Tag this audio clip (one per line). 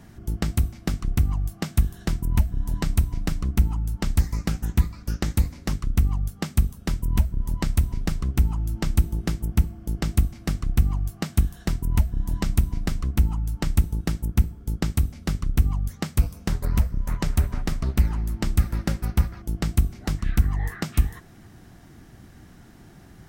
beats
reggaeton
song
beat
music